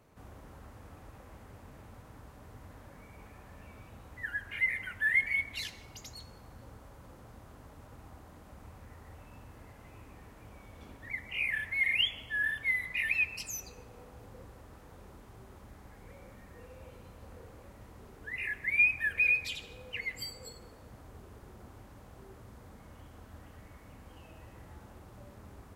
blackbird urban garden
This was the original recording of a blackbird singing in the garden. I used this with some processing to make a clean version of it. Zoom H1